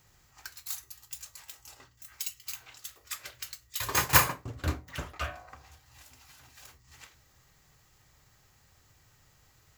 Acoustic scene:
kitchen